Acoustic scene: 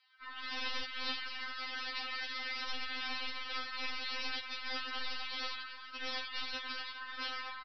residential area